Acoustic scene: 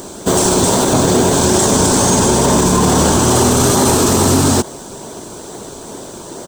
residential area